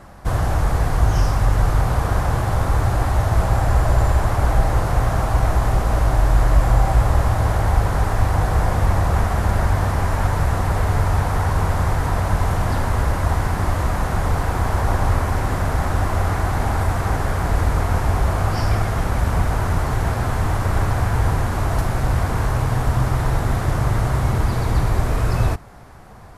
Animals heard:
American Robin